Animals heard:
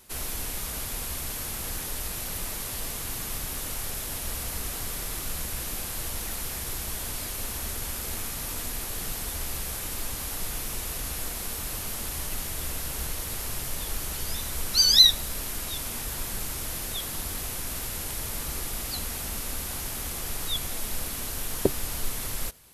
Hawaii Amakihi, House Finch